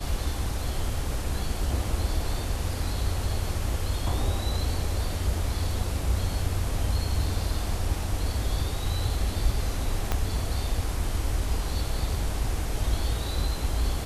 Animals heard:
American Goldfinch, Eastern Wood-Pewee